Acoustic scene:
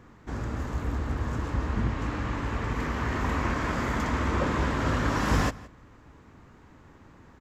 street